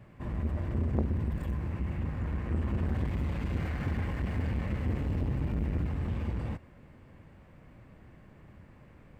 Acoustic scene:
bus